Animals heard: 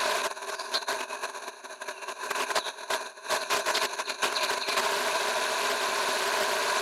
Gray Catbird, Northern Cardinal